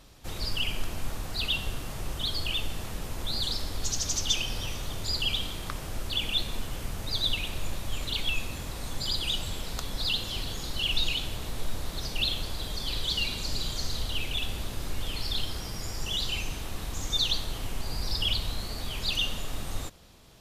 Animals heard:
Black-capped Chickadee, Black-throated Blue Warbler, Blackburnian Warbler, Eastern Wood pewee, Ovenbird, Red-eyed Vireo